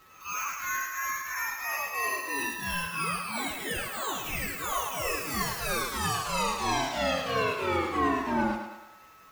Tono de llamada de móvil
alert, call, cell, cellphone, message, mobile, phone, ring, UEM